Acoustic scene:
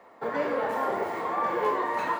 crowded indoor